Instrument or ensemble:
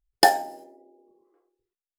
kalimba